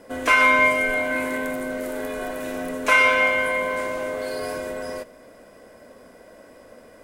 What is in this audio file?
Wuppertal-Clock
Polski: Dźwięki jakie słychać na ulicy w Wuppertal. Muzeum zegarów w Wuppertal zawiera przykłady najstarszych zegarów. Do pięciu razy dziennie można usłyszeć tutaj niezwykłe kuranty. Ponadto, na rogu muzeum wisi unikatowy na skalę światową zegar trzykołowy obok pierwszego na świecie zegara strefowego.
English: The Watch Museum in Wuppertal Elberfeld downtown contains the very first attempts of watches as well as examples of ancient sand clocks, sundials and water clocks. Up to five times a day here ringing a chime. In addition, at the corner of the museum hangs the world's unique three-wheel clock next to the world's first World Population Clock.
German: Das Wuppertaler Uhrenmuseum in der Elberfelder Innenstadt enthält allerersten Versuche von Uhren sowie Beispiele von uralten Sanduhren, Sonnenuhren und Wasseruhren. Bis zu fünf Mal pro Tag läutet hier ein Glockenspiel.